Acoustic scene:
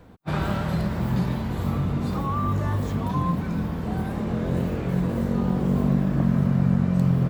street